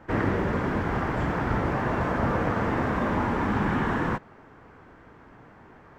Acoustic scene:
street